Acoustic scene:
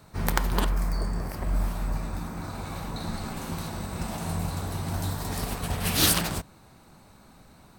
elevator